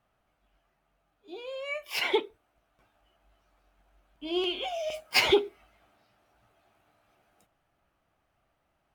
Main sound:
sneeze